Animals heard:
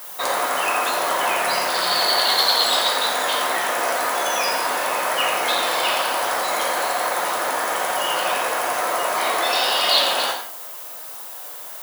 Gray Catbird, Red-winged Blackbird